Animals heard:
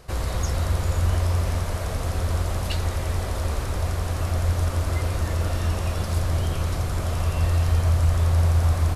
Red-winged Blackbird